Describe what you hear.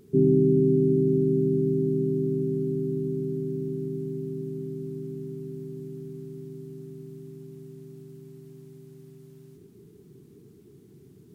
rhodes mystery bed 5
Arpeggio chord played on a 1977 Rhodes MK1 recorded direct into Focusrite interface. Has a bit of a 1970's mystery vibe to it.
chord, electroacoustic, keyboard, mysterious, rhodes, suspense, vintage